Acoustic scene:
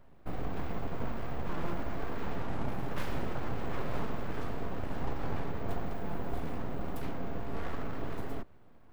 crowded indoor